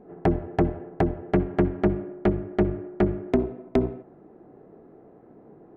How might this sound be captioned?
Deep house loop
This sound was created using the "SURGE" synthesizer.
BPM 120
KEY E minor
EDM, Tropical, Town, Ghost, Tribal, Surge, Minimal, POP, Future